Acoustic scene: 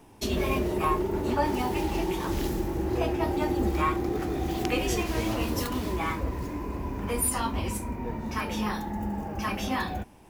subway